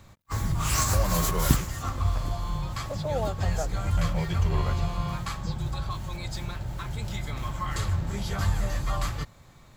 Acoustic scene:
car